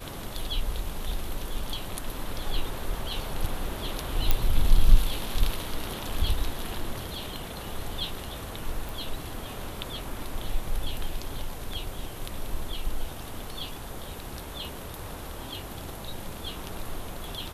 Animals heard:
Hawaii Amakihi